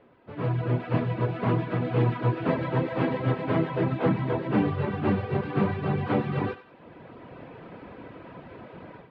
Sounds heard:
musical instrument, music